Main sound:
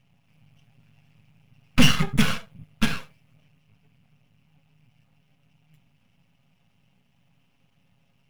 cough